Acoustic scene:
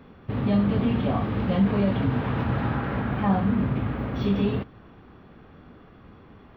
bus